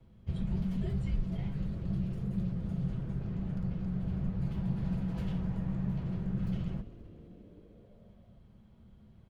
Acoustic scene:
bus